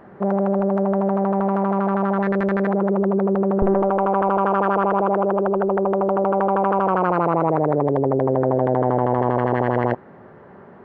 A sound I generated on an M3X analog synthesizer. It is one continuous note. While it was playing I tweaked various filter and modulation parameters (I have no idea about the details). In the middle it kind of sounds like a small-engine airplane flying overhead. (You can even hear the doppler effect!)